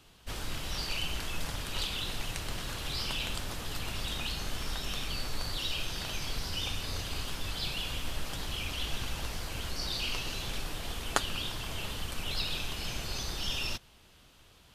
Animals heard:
Indigo Bunting, Ovenbird, Red-eyed Vireo